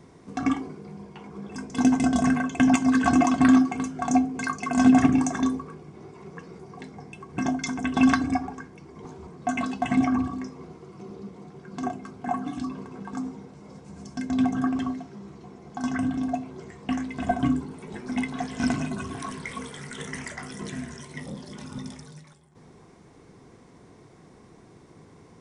Bathtub-Drain
Stereo recording of me filling up the bathtub completely full. During the draining process, my drain/plughole makes loud "glugging" sounds, which starts around 12 seconds. A the ending, the water quietly swirls in a counter-clockwise motion into the drain/plughole.